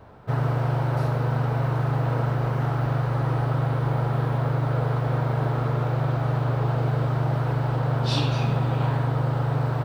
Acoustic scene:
elevator